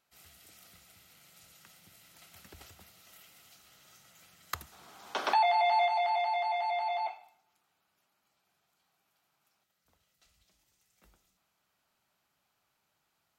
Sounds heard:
bell ringing, keyboard typing